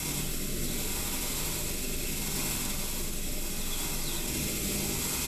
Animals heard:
Yellow-fronted Canary